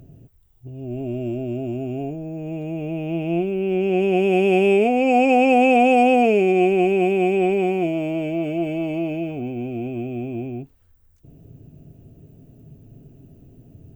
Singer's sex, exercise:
male, arpeggios